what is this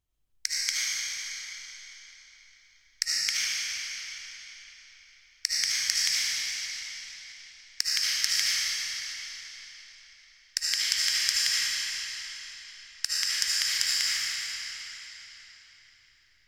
Recoding of a small hand held metal and plastic clicker for training dogs.
Recorded in stereo with an Edirol R44 recorder and a Rode NT4 microphone.